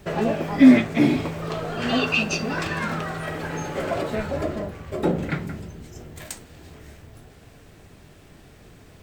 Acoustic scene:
elevator